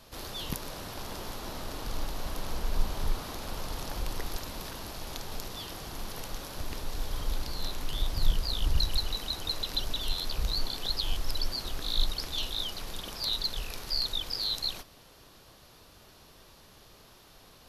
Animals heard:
Eurasian Skylark